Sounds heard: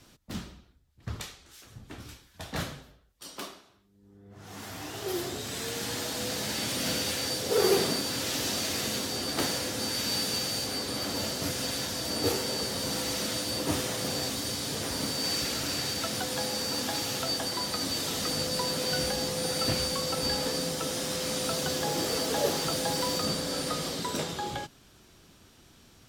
footsteps, phone ringing, vacuum cleaner